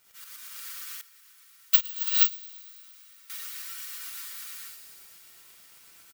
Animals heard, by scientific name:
Poecilimon zimmeri